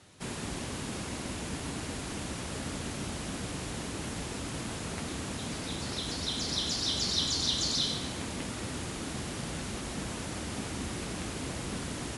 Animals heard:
Ovenbird